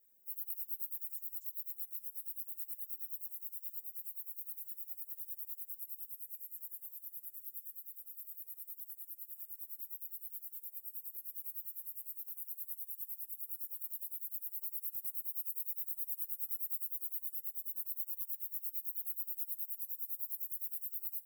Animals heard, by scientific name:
Decticus verrucivorus